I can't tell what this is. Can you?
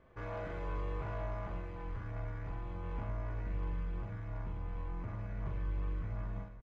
eventsounds4 - Distorted Alarm
bleep, blip, bootup, click, clicks, desktop, effect, event, game, intro, intros, sfx, sound, startup